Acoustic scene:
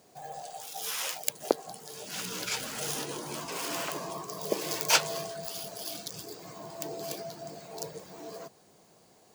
elevator